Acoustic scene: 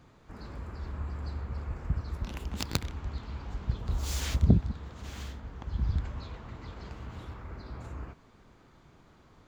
park